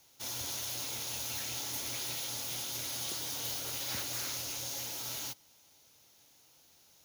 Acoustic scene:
restroom